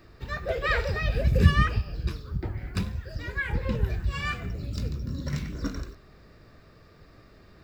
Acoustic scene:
park